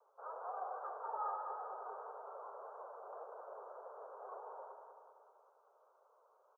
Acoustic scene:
residential area